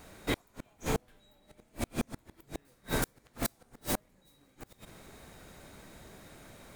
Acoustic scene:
subway station